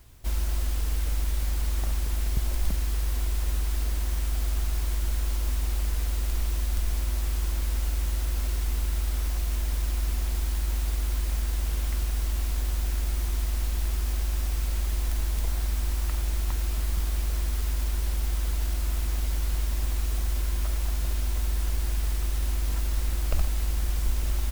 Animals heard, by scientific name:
Phaneroptera falcata